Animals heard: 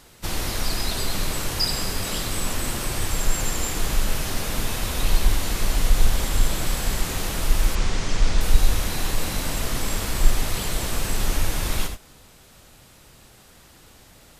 Dusky Flycatcher, Golden-crowned Kinglet, Mountain Chickadee, Red-breasted Nuthatch, Yellow-rumped Warbler